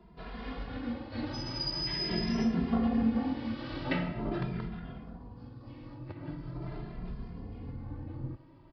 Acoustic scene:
elevator